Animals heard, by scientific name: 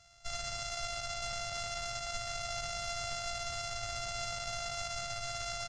Leptodactylus fuscus